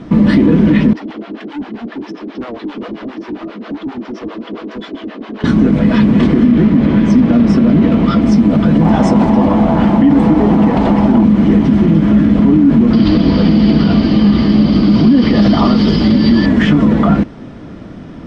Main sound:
airplane